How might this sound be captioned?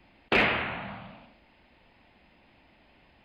Classic Gunshot
A sound I made that sounds like a gunshot on those old cowboy movies.